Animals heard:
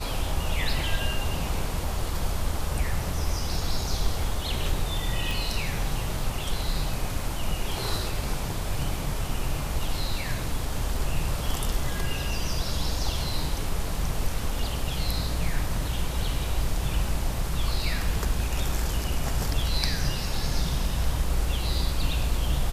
Chestnut-sided Warbler, Red-eyed Vireo, Veery, Wood Thrush